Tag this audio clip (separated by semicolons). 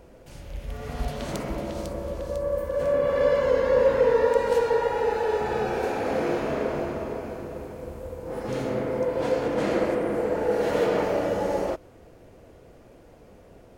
creepy; eerie; ghost; haunted; phantom; reverb; scary; sinister; spectre; spooky; squeak; squeal